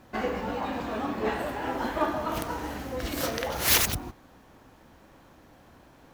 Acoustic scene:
crowded indoor